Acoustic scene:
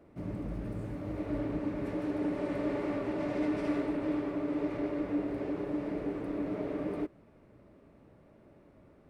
subway